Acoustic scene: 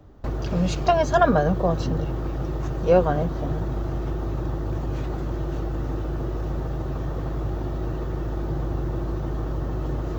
car